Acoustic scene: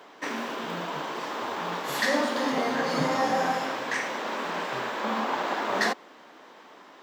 cafe